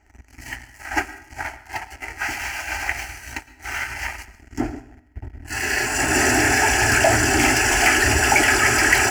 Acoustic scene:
kitchen